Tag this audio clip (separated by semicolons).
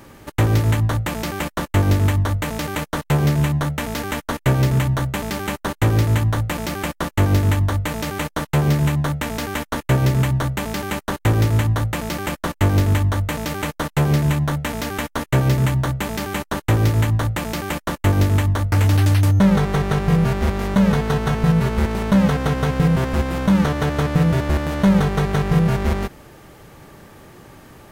game; music; 8bit; chiptune; melody; retro; rhythmic; soundtrack; atmosphere; electronic; background; loop